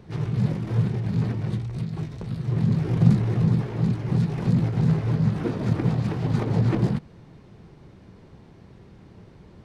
metal balls spin in balloon ST
spinning tiny metal balls in an inflation balloon